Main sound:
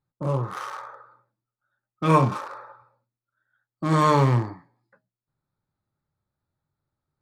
sigh